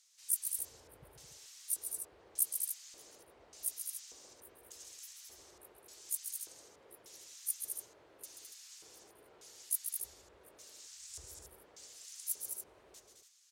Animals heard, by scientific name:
Pholidoptera griseoaptera